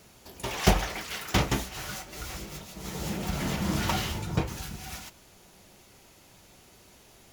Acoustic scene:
kitchen